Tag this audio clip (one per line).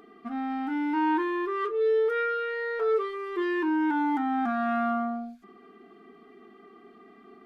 neumann-U87
scale